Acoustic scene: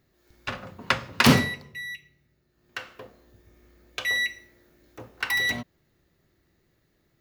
kitchen